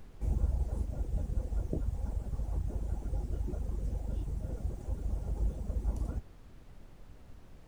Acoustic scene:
bus